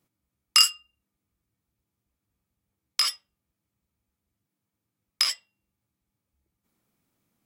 Glass Clink Pack
Jar, Knife, Glass, Glass-Bowel, Shattering, Wine-Glass, Breaking, Cracking, Crack, Metal, Glass-Jar, Fork, Dong, Breaking-Glass, Spoon, Knock, Glass-Cup, Clinking, Foley, Cleaning, Dinner, Kitchen, Clink